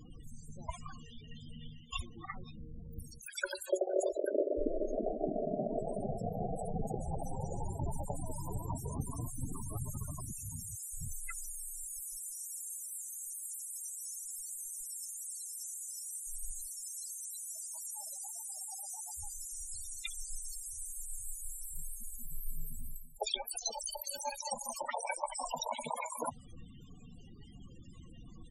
Opening soda can and pouring soda
carbonated, drink, pouring, soda